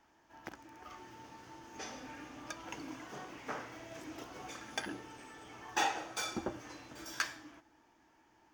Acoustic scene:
restaurant